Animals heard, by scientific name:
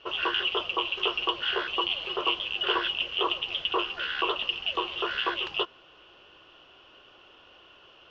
Boana faber, Elachistocleis bicolor, Physalaemus cuvieri, Scinax perereca, Sphaenorhynchus surdus